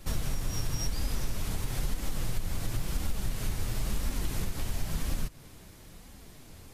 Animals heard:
Black-throated Green Warbler